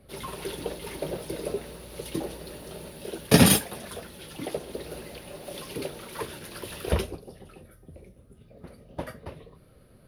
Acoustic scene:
kitchen